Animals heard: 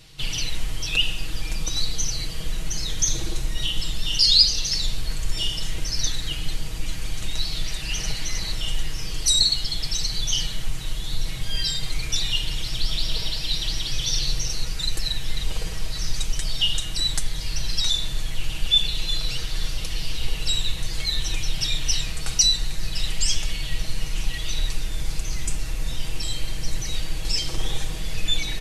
Apapane, Hawaii Akepa, Hawaii Amakihi, Hawaii Creeper, Iiwi, Warbling White-eye